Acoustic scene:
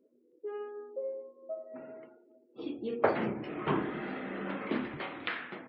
elevator